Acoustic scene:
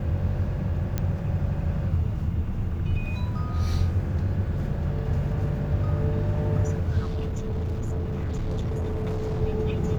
car